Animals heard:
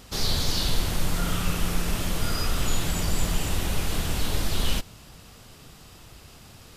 American Crow, Hermit Thrush, Ovenbird, Red-eyed Vireo